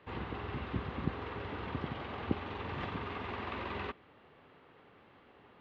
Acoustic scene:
street